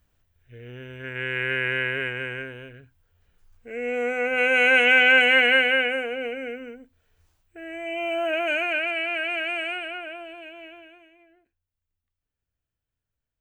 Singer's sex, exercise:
male, long tones